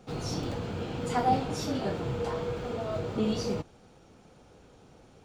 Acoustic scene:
subway